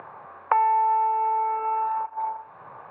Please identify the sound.
Piano a4 sound
sound of a4 piano key
a, a4, normal, note, piano, short